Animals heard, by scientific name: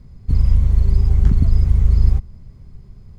Tettigonia viridissima